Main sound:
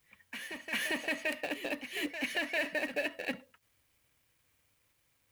laughter